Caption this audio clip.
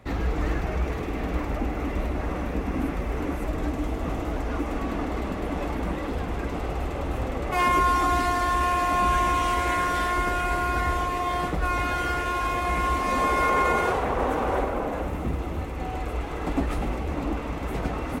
Took a train from Thailand to Malaysia, passing by bushes and train honks